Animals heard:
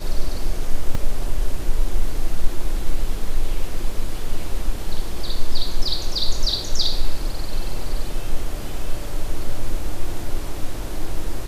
Black-throated Blue Warbler, Ovenbird, Pine Warbler